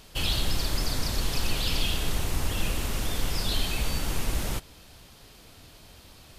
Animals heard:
Eastern Wood pewee, Ovenbird, Red-eyed Vireo